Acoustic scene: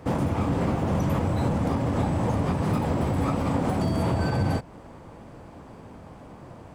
bus